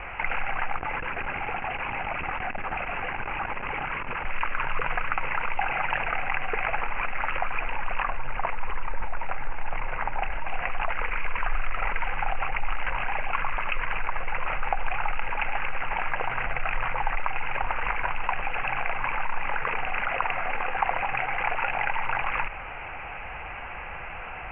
On a hike by a lake, there were several small and cute sounding streams. Each with it's own character. Recorded with a pair of AT4021 mics into a modified Marantz PMD661.